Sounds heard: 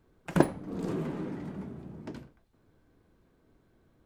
sliding door, door, domestic sounds and home sounds